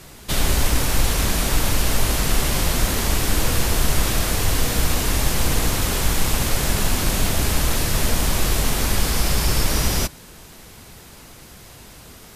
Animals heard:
Black-throated Green Warbler, Ovenbird